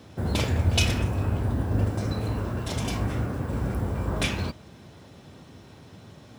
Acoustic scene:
residential area